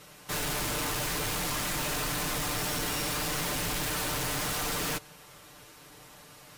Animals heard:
Black-throated Green Warbler